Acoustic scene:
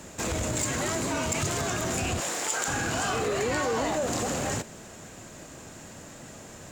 park